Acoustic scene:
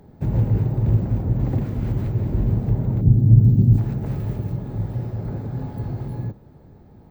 car